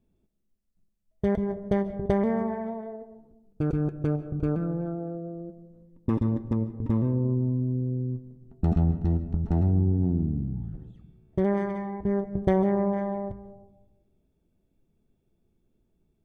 Fretless jBass 8ttva squacks jam
recorded using Native Instruments AK-1 interface and Presonus Studio One v5 DAW.
playing some licks around twelfth frets
bass, fretless, jBass, licks